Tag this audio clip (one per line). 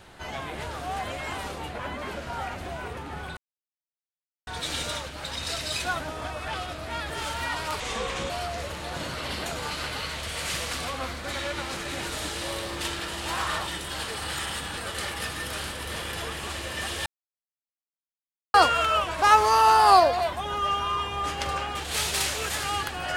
nacional
people
marcha
chile
calle
santiago
protesta
exterior